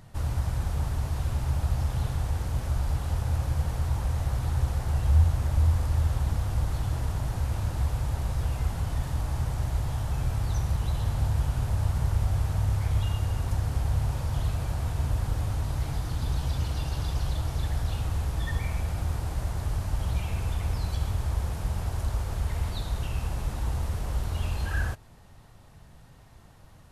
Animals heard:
Gray Catbird, Ovenbird, Red-bellied Woodpecker